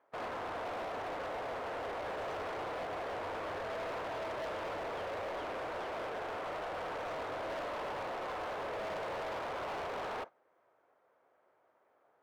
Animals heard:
Black-capped Chickadee, Northern Cardinal